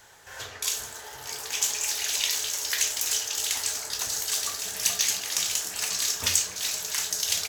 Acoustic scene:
restroom